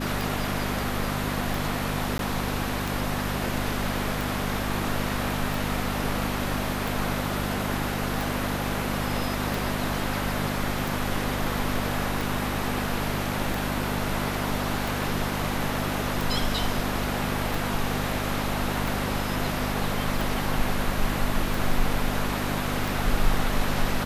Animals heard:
American Pipit, White-crowned Sparrow